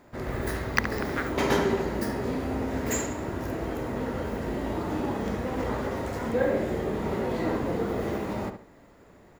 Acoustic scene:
cafe